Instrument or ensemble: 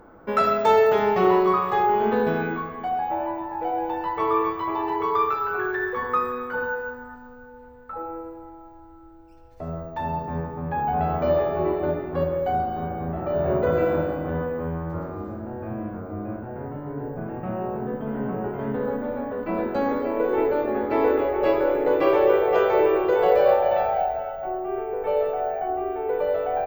solo piano